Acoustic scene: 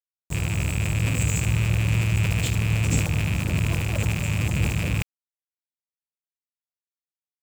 bus